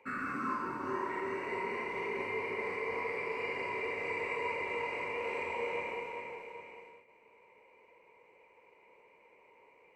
deep insane laugh
evil and mad laugh
dark, deep, evil, fear, gothic, horror, human, insane, laugh, laughter, mad, man, psychotic, scary, suspense, terrifying, terror, threatening, thrill